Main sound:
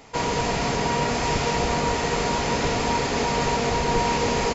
fan